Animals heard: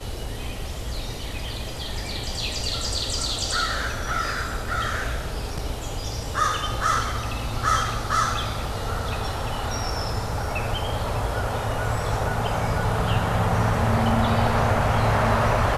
American Crow, Gray Catbird, Ovenbird, Red-winged Blackbird